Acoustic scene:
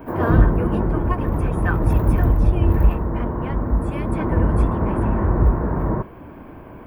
car